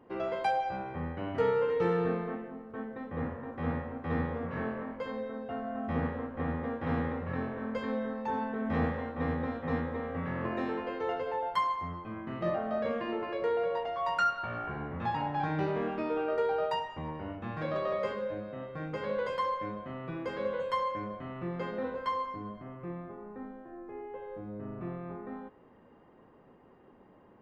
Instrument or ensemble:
solo piano